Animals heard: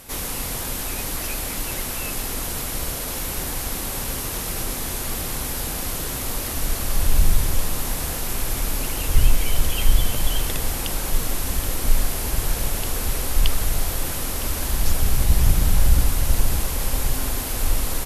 Chinese Hwamei, Hawaii Amakihi